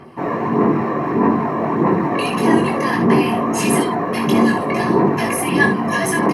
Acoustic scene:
car